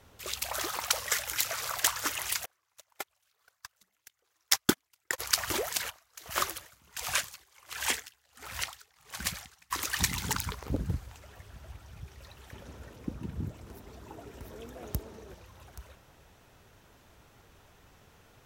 Legs splashing in flowing water 1
legs splashing in water
legs, flowing